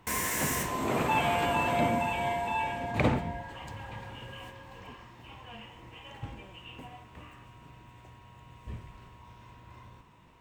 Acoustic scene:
subway